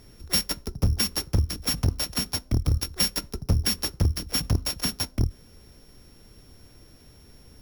this is my mouth recorded about 7years ago. Number at end indicates tempo